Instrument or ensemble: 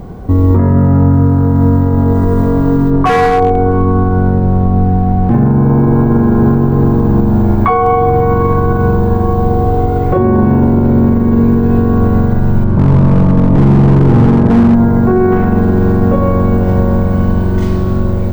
solo piano